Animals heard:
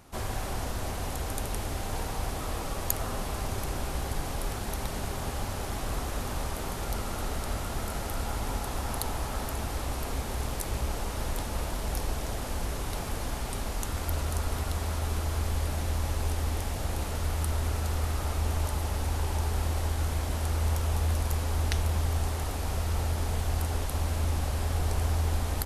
Canada Goose